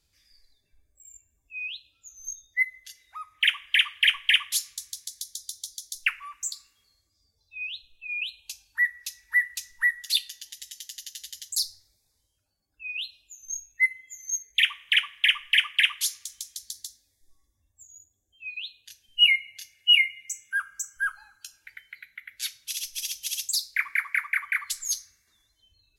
Content warning
A very clear and pure sound of the nightingale song in the forest. Recorded at night in the North-West Russia.
field-recording, bird, nature, spring